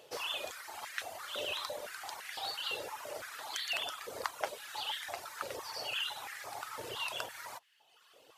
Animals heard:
Red-eyed Vireo